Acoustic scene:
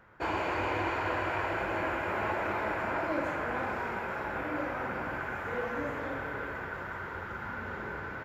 subway station